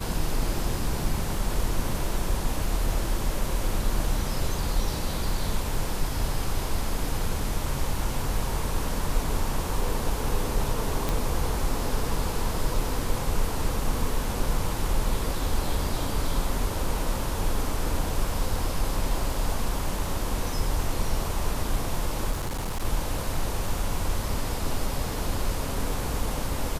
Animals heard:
Brown Creeper, Dark-eyed Junco, Ovenbird